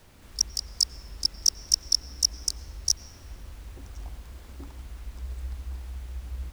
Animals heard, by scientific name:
Gryllodes sigillatus